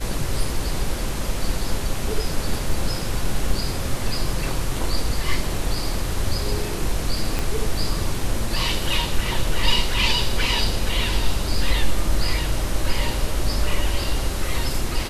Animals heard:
Andean Motmot, Bronze-winged Parrot